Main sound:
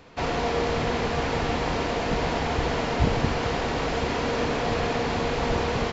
fan